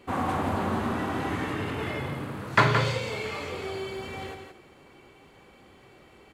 As I walk around the streets of Gwangju, I pass by a small house. inside there are some women singing and hitting the drum. Some ancient Song.
Field-recording, singing, voice, city, korea, shamane, street